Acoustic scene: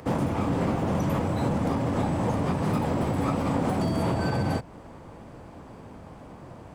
bus